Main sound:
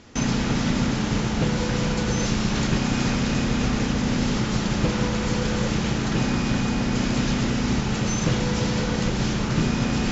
slide rail